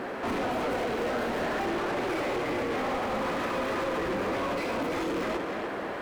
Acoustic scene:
crowded indoor